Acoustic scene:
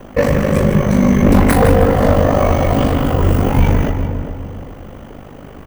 park